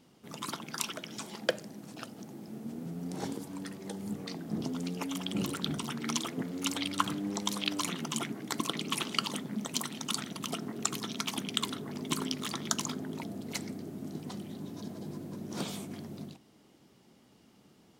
rhythm dog drinking 1
Rhythm of a dog drinking water (Barcelona). Recorded with MD Sony MZ-R30 & ECM-929LT microphone.
dog, drinking, rhythm